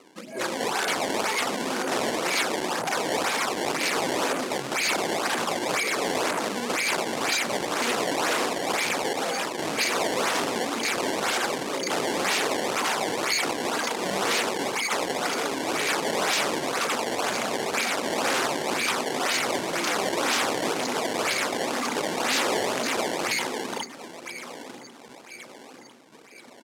Sounds of Space Invaders arcade game.
UPD: changed the name, it was previously called Galaxian by a mistake
game, sound-sound, buttons, arcade, joystick